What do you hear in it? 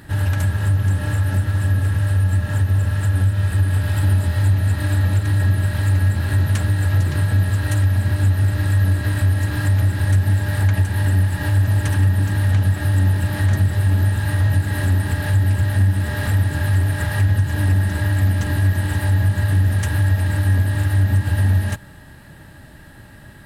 pump steady
field-recording in stereo of a medium waterpump working at a rather small pace